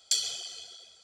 Free drum sample processed with cool edit 96. Ride cymbal with reverb effects.
drum, percussion, reverb, sample, free, cymbal, ride, valdo